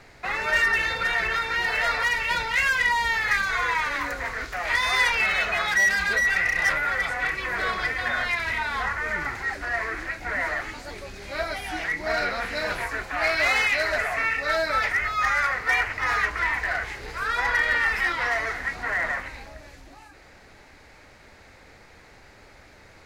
Portugese market traders
Noisy market traders competing for your attention